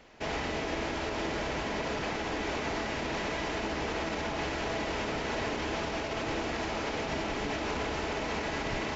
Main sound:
fan